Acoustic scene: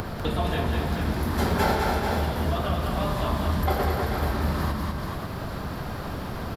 restaurant